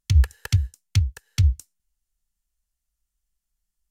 Groovebox MC-505 beat 3
this sound is made by first programming the beat on the Groovebox MC-505, then tunring the knobs while it player